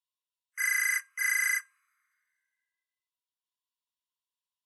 Telephone Ring UK 3b
A stereo recording of an UK telephone ringing (cut to loop). Rode NT 4 > FEL battery pre-amp > Zoom H2 line in
ring, uk